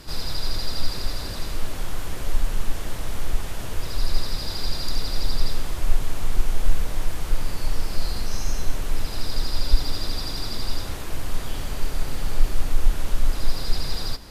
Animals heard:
Black-throated Blue Warbler, Dark-eyed Junco